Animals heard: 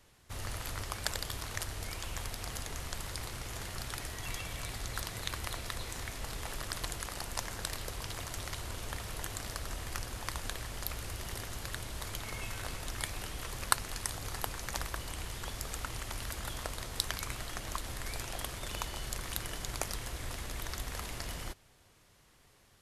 Northern Cardinal, Wood Thrush